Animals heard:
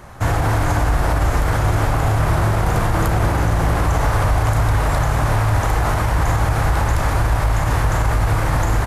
Northern Cardinal